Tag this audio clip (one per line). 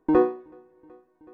application
bleep
blip
bootup
click
clicks
desktop
effect
event
game
intro
intros
sfx
sound
startup